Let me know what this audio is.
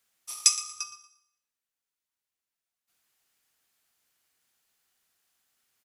Ceramic Bell 07
bell, ceramic, chime, groovy